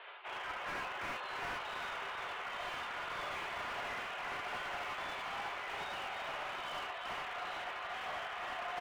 river Weser at Hamelin
Hamelin is a town on the river Weser in Lower Saxony, Germany. The town is famous for the folk tale of the Pied Piper of Hamelin, a medieval story that tells of a tragedy that befell the town in the thirteenth century. Although you don´t hear the Piep Piper, you can hear the river and very umromantic: traffic.
EM172 microphones into PCM M10.